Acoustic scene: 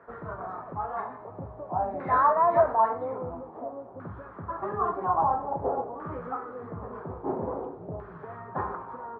cafe